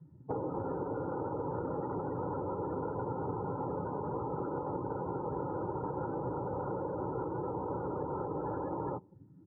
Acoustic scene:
park